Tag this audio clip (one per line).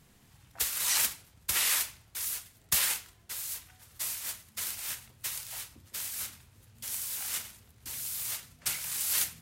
floors
sweep
broom
OWI
sweeping
swish
swoosh